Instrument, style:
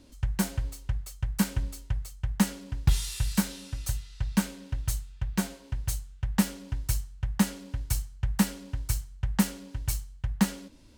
drum kit, rock